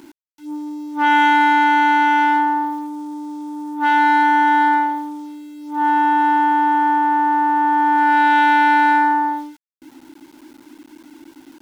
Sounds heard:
wind instrument and woodwind instrument, musical instrument, music